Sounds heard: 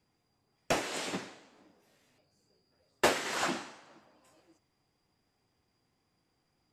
gunshot and gunfire, explosion